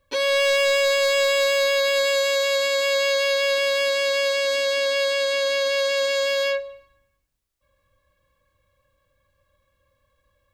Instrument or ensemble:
violin